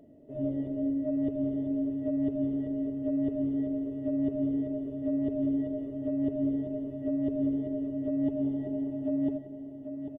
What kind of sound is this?
Pondering Something You're Unsure In a Dream
This is a single track of a song I wrote, the feel to it is one of uncertainty. Good for cinema, more serious than frivolous.
anxious, confused, dream, ponder, pondering, uncertain, unsure